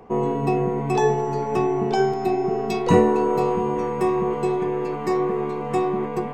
listen to the nature
chill, chilled, relax